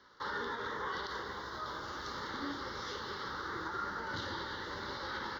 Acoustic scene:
park